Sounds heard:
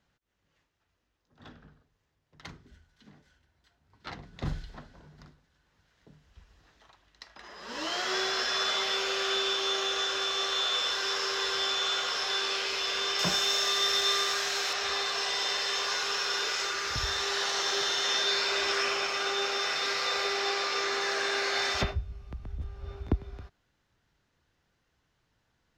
vacuum cleaner, window open close